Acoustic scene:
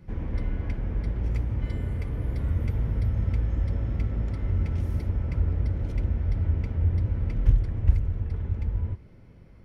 car